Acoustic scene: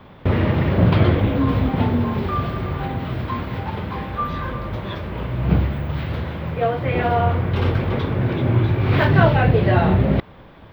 bus